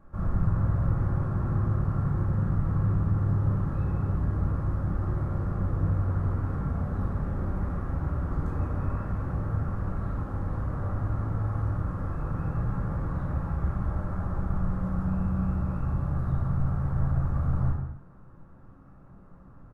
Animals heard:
Tufted Titmouse